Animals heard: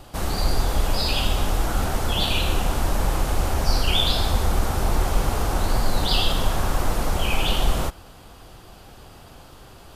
Eastern Wood pewee, Red-eyed Vireo